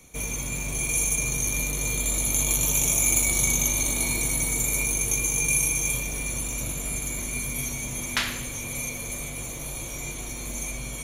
this is the sound of the rattling sound of a metal spoon inside a mug on a water bottle on a drinking cooler.